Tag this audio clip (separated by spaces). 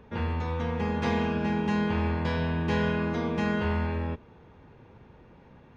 improv piano unedited electric practice rough improvisation theme